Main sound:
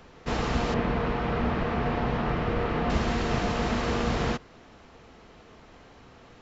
fan